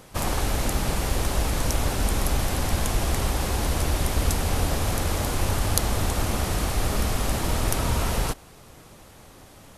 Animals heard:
Downy Woodpecker